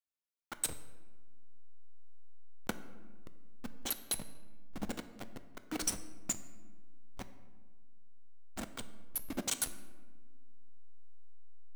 Satellite bad signal
Satellite - bad signal
Satellite, bad, signal